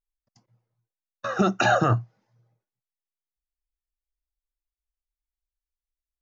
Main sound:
cough